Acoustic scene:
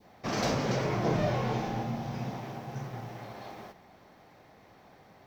elevator